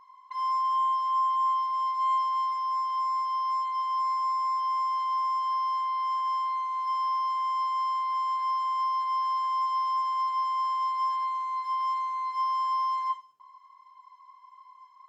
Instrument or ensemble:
baroque alto recorder